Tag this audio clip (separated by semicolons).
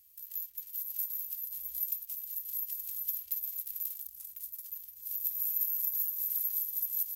tiny; petit